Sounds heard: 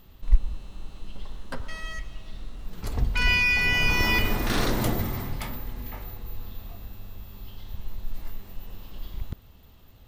sliding door, door, domestic sounds and home sounds